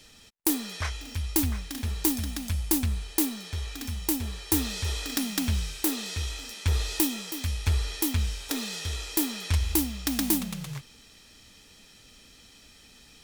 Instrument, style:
drum kit, rock